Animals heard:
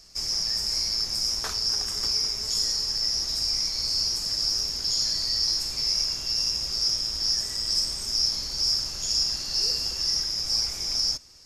Amazonian Motmot, Hauxwell's Thrush, Little Tinamou